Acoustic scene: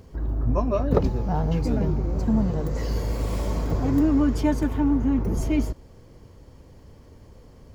car